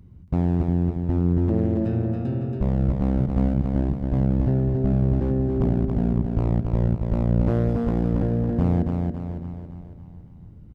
Song3 BASS Fa 4:4 80bpms
80, Bass, Chord, Fa, HearHear, beat, blues, bpm, loop, rythm